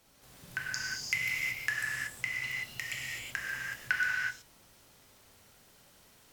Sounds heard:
drip, sink (filling or washing), water tap and faucet, water, liquid, domestic sounds and home sounds